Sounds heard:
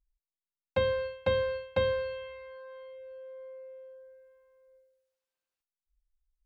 piano, keyboard (musical), musical instrument, music